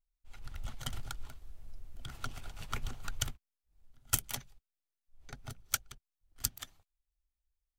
Seat belt buckle wiggle VEHMECH
Seat belt buckle being wickled harshl.
metal, vehicle, Seatbelt, OWI, mechanical, wiggle, clanging, VEHMECH, car